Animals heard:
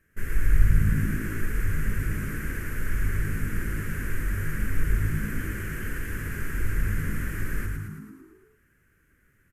Rock Wren